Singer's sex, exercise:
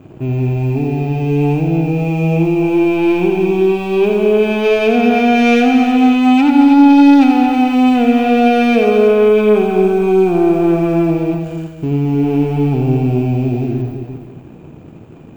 male, scales